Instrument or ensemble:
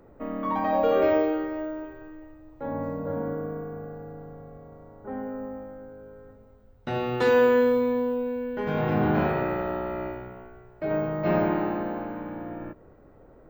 solo piano